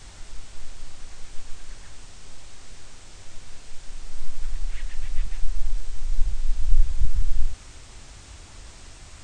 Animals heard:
Band-rumped Storm-Petrel